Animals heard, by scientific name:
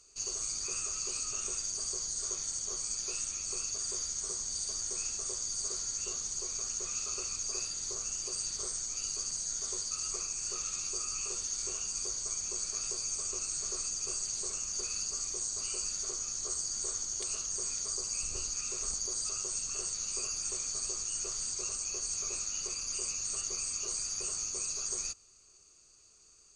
Boana albomarginata, Boana faber